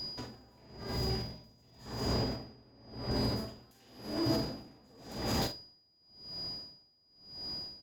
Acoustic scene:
cafe